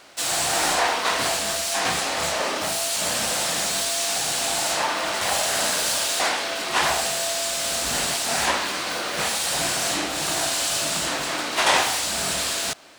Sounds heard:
vacuum cleaner